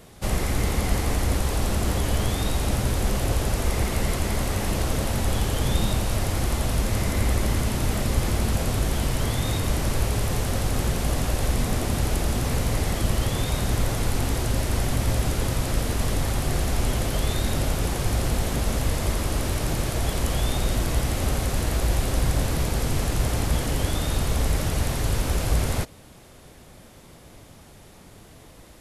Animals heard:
Eastern Wood-Pewee